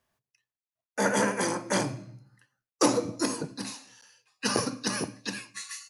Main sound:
cough